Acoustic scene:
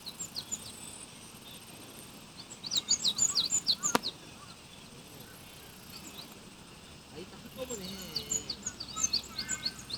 park